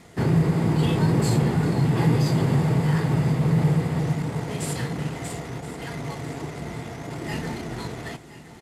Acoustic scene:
subway